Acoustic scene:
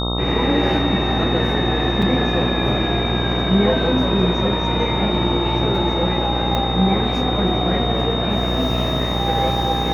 subway